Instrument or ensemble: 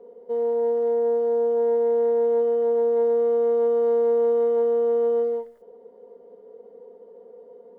bassoon